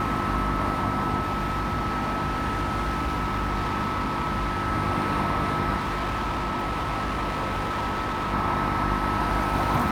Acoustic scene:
street